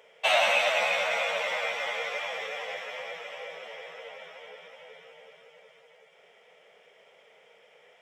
Sound Effect: Flight
Hissing sound, cartoon flying device sfx.
air, airplane, cartoon, flight, fly, hissing